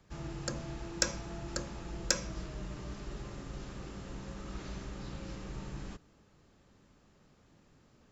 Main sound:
valve